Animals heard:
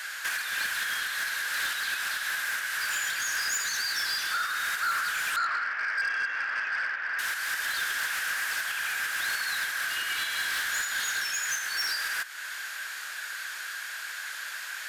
American Crow, Blackburnian Warbler, Brown Creeper, Eastern Wood pewee, Ovenbird, Red-eyed Vireo, Wood Thrush